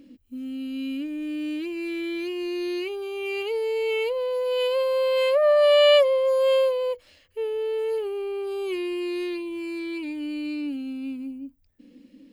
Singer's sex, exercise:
female, scales